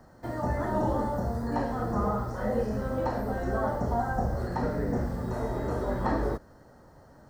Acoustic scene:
cafe